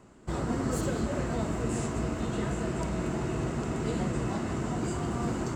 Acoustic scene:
subway